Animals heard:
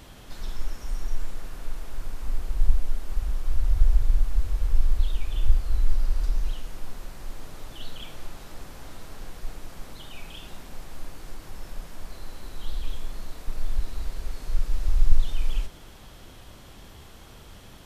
Black-throated Blue Warbler, Red-eyed Vireo, Winter Wren